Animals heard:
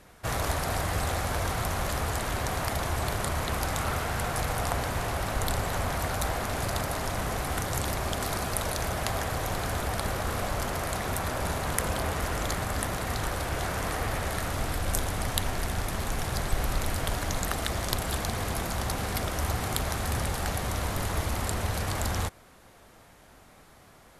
Black-capped Chickadee